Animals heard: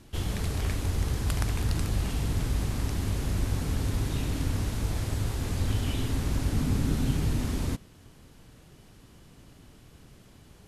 unidentified bird